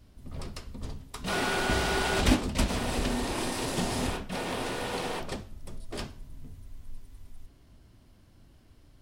My printer doing some printing.
drucker, machine, paper, print, printer, printing, scan